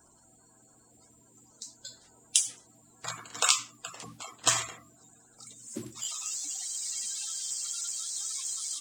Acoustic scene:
restroom